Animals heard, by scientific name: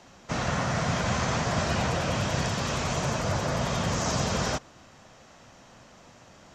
Tettigettalna argentata